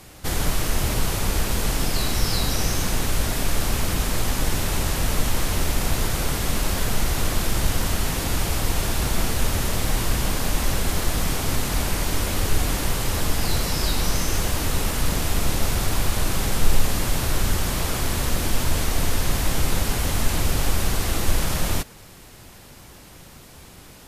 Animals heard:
Black-throated Blue Warbler